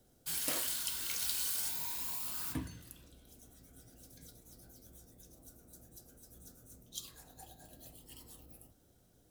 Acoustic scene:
restroom